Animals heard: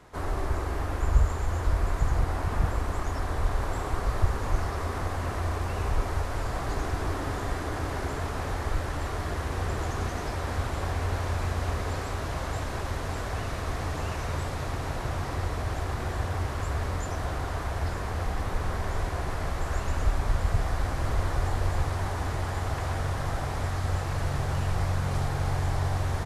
Black-capped Chickadee, unidentified bird